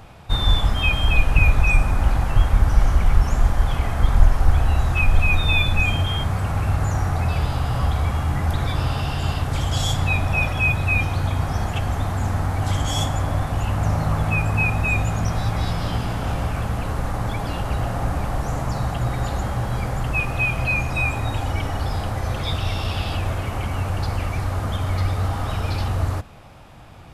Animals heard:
Black-capped Chickadee, Common Grackle, Gray Catbird, Red-winged Blackbird, Tufted Titmouse